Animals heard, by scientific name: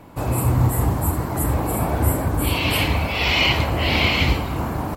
Yoyetta celis